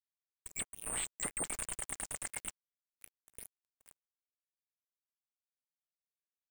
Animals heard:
Yellow-backed Oriole, unidentified bird